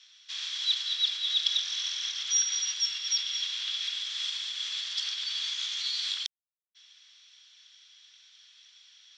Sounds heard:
chirp and tweet, bird vocalization and bird call and bird song, bird, wild animals, animal